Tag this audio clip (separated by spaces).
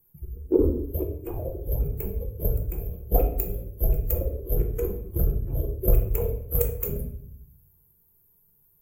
scissors cutting